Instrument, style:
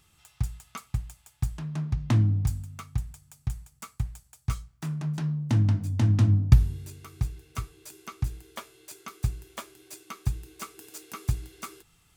drum kit, latin